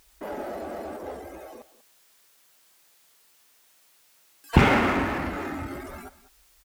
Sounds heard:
fireworks, explosion